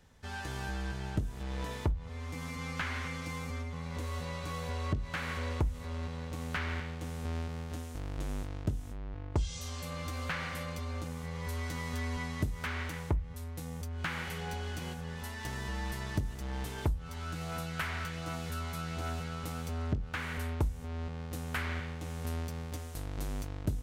Debe Givu
64bpm, E, loop, minor, music